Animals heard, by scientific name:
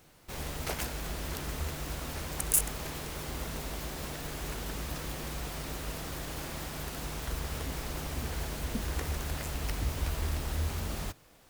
Chorthippus acroleucus